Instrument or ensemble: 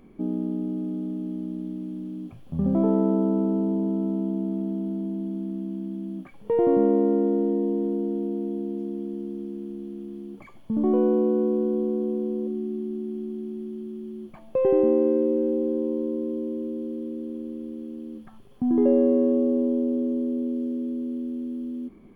electric guitar